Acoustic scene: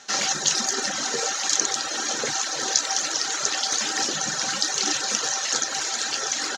restroom